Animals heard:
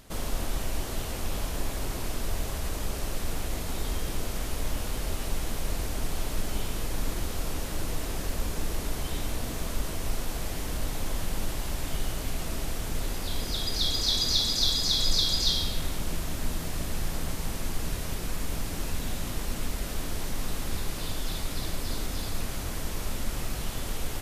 Blue-headed Vireo, Ovenbird